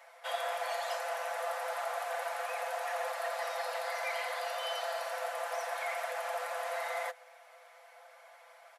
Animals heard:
Common Yellowthroat, Wood Thrush